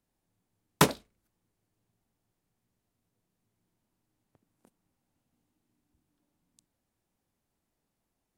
SLAP WOOD SMACK BODY
DESK, WOOD, SMACK